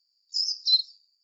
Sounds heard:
bird vocalization and bird call and bird song, bird, wild animals, animal